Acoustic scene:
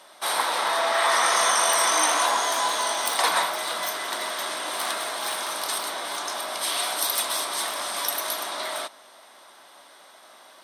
subway